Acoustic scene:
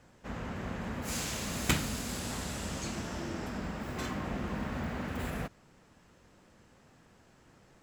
subway